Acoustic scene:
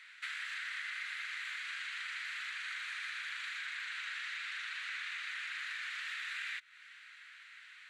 street